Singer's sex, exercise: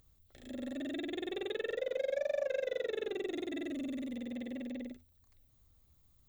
female, scales